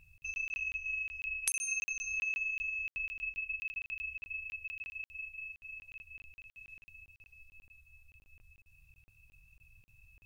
2 specific ting sha's different pitches, mulitple sample takes,all